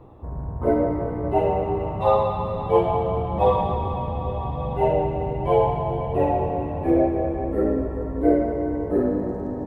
horror01 loop
A simple melody loop to create freaky Ambient.